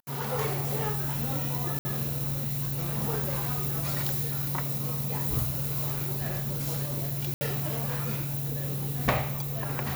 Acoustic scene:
restaurant